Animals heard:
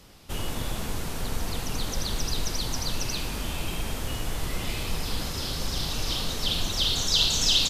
American Robin, Ovenbird, Red-eyed Vireo